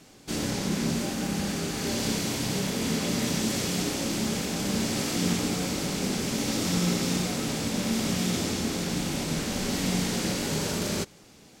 rear ST NYC street work
City, work, surround, New-York, pedestrian, quad, traffic, passbys, 4-channel